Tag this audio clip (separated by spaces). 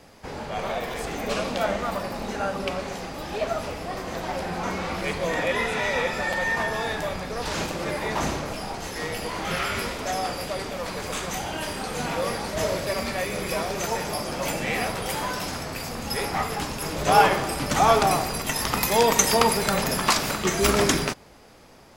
activity Cuba day field-recording Havana Old street